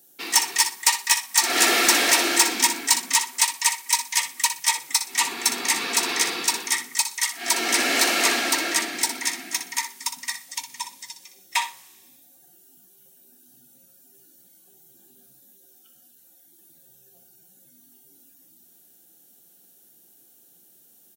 clock ticking + close breathing. Sennheiser MKH 60 + MKH30 into Shure FP24 preamp, Edirol R09 recorder